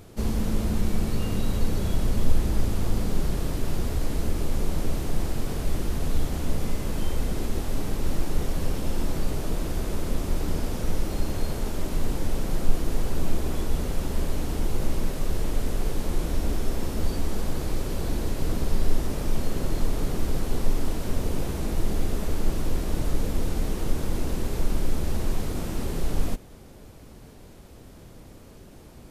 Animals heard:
Black-throated Green Warbler, Hermit Thrush